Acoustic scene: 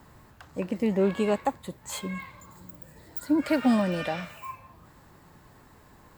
park